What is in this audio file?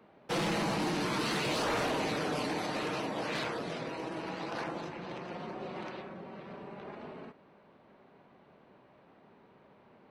BGM-109 Tomahawk Land Attack Missile Launch.